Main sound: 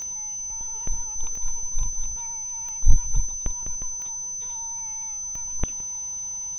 mosquito